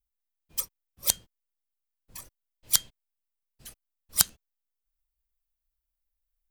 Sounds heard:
scissors, domestic sounds and home sounds